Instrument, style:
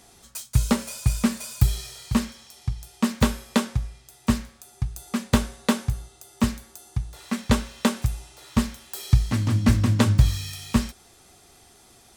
drum kit, rock